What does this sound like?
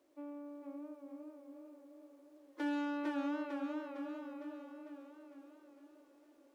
A sitar playing the same note multiple times. Natural , un-processed. This was recorded on a Zoom H4.